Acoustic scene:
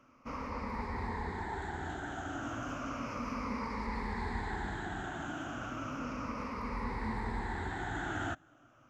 street